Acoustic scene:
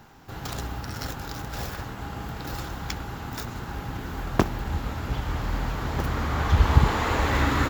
street